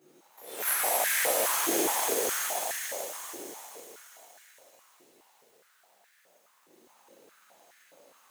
Recorded and edited the chime sound from the soundfont that used to be installed along with SynthFont.